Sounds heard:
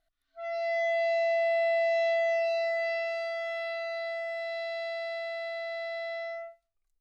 wind instrument and woodwind instrument, musical instrument, music